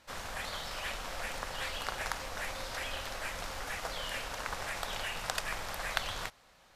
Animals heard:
Red-eyed Vireo, Unknown Mammal